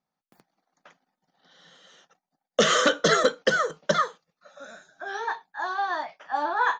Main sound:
cough